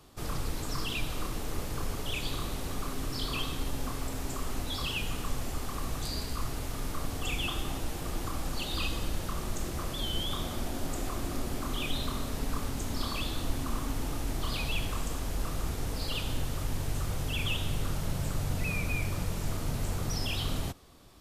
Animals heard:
Eastern Wood pewee, Red-eyed Vireo, Unknown, Unknown Mammal